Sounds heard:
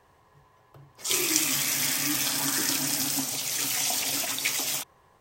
running water